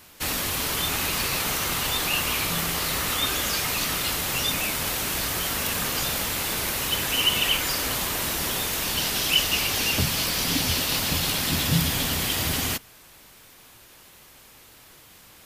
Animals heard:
Common Bulbul